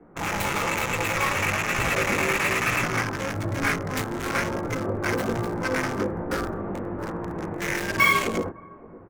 slot.machine.arcade
binaural recording of ambient in a slot machine arcade /grabacion binaural del ambiente en una sala de máquinas tragaperras
field-recording, sevilla, slots